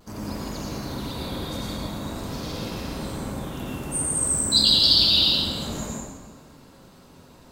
27 Urban Background Sound
I made a series of recordings of urban sounds from my open living room window between late July and early September 2014. These recordings were done at various times of the day.
I am using these as quiet background ambiance on a short play due to be performed in the near future. Recorded with a Roland R26.